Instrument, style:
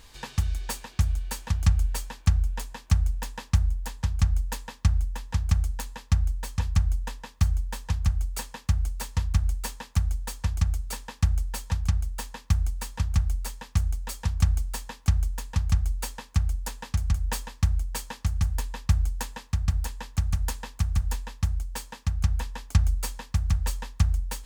drum kit, afrobeat